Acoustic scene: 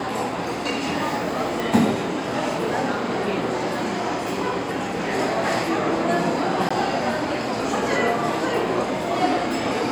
restaurant